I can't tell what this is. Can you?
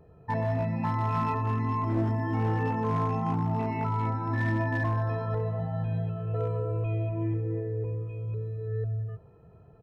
D51 Strobe mode Am
Another 'sound' from the GR-33 guitar synth...this sound was created on a guitar using the GR-33. Just fun stuff!!!
mode, stobe, roland, intro